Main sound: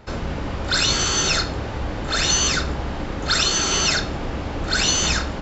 slide rail